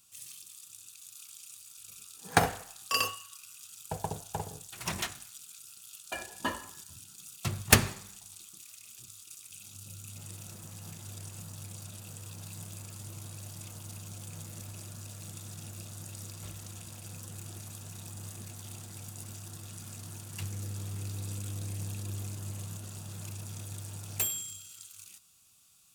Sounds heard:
cutlery dishes, microwave, running water